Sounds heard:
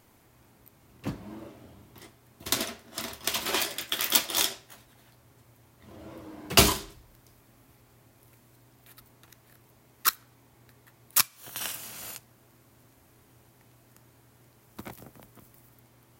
wardrobe drawer open close